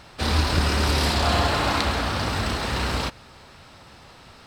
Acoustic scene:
street